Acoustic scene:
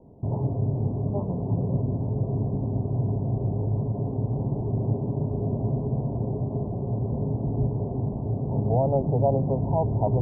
car